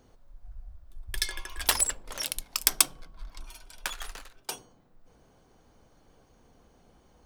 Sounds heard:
crushing